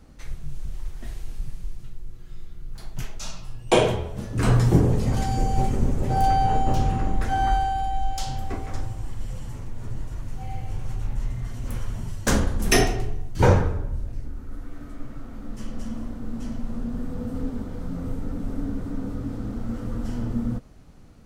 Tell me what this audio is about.
Elevator ascending two floors, peaking on doors and electric motor sound
Elevator ascending two floors. Peaking when the doors open/close, and when an extra motor sound begins. Recorded at Shelby Hall, The University of Alabama, spring 2009.
elevator, field-recording, motor